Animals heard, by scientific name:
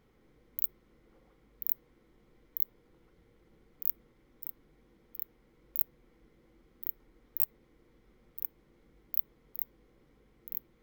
Phaneroptera nana